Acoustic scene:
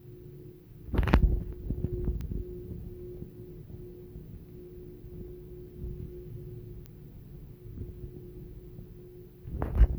elevator